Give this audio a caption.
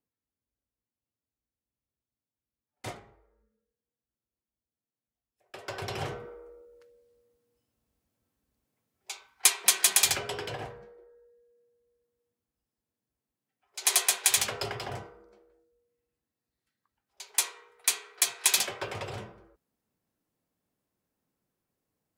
Turnstile RX
Weird old turnstile that I found at this place while I was booming for a movie. Hearty metallic ratcheting and clunking sounds.